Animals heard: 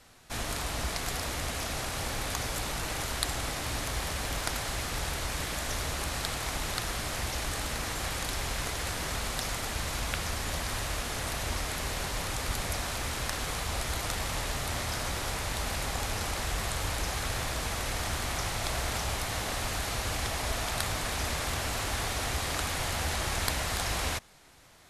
unidentified bird